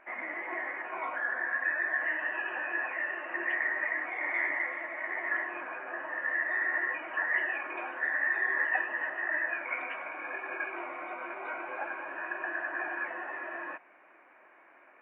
AMB tuberia rota
broken pipe
recorded with me66
procesed with live ableton
ambiance, field